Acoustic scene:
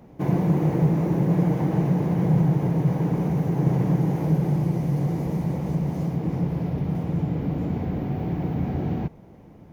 subway